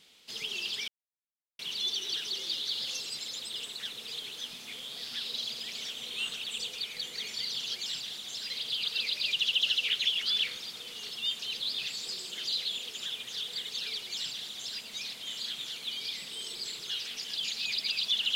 Mediterranean forest morning ambiance, lots of birds. Recorded near Bernabe country house (Cordoba, S Spain) using Primo EM172 capsules into FEL Microphone Amplifier BMA2, PCM-M10 recorder